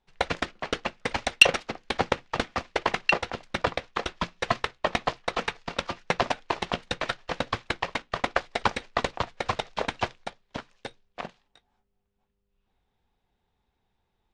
I recorded , this sound using the sand box , that was available to me in the SoundBooth on my campus. I created the horses hoof running sound, by stomping a wooden block into the sand box repetitively and I tried to mimic how a horse would run or move. I also played around with the pacing of the sound recording. So it can be used for a horse that is speeding up and slowing down.